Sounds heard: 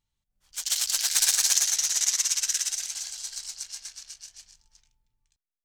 rattle (instrument), percussion, musical instrument, music